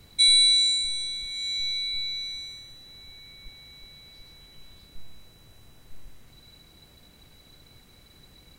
Triangle, 4'', Hard Hit, A
Raw audio of a single hit on a "4 inch (10cm) triangle" using a hard metal beater.
An example of how you might credit is by putting this in the description/credits:
The sound was recorded using a "H1 Zoom recorder" on 13th September 2016.